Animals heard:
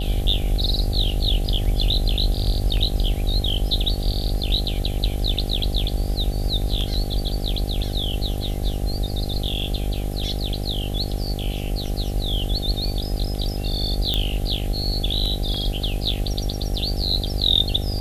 Eurasian Skylark, Hawaii Amakihi